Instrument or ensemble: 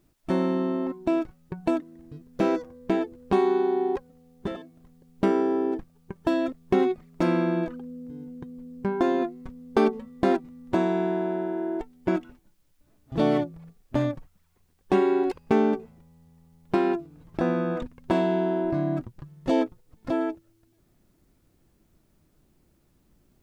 acoustic guitar